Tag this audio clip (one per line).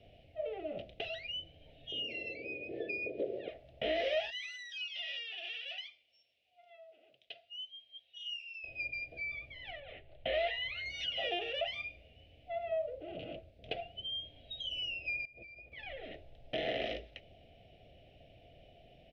Wooden-hollow-door
Scary
Squeaky-Door